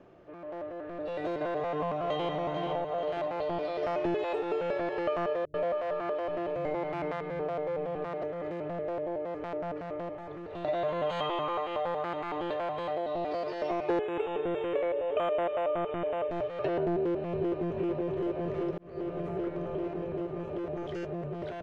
Digital error in music transmission
Digital clock error through S/PDIF port of M-Audio 1814 sound card. Very common.
Error, Failure, Digital, Fail, Interruption, Bug, Loss, SPDIF